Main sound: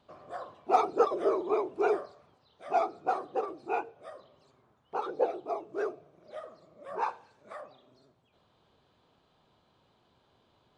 bird chirp